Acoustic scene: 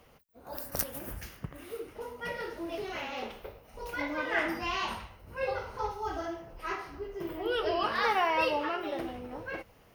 crowded indoor